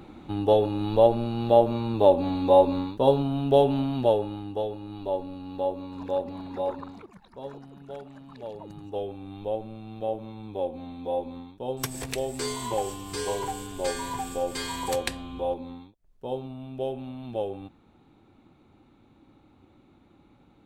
Sick beat!
A sick beat.